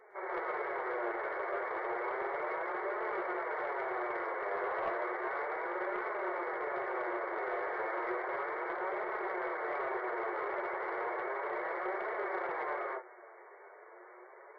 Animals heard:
Black-throated Green Warbler